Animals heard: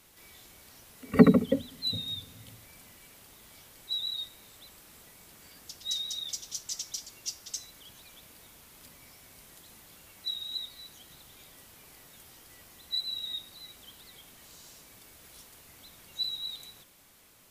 Little Weaver, Red-backed Scrub-Robin